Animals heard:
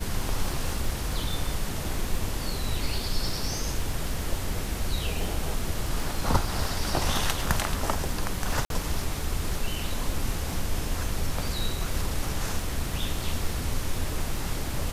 Black-throated Blue Warbler, Blue-headed Vireo